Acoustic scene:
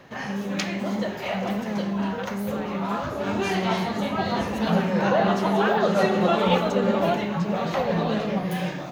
crowded indoor